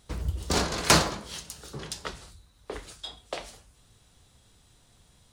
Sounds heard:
footsteps, window open close